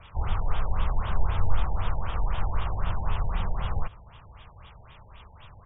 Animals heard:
American Robin, Wood Thrush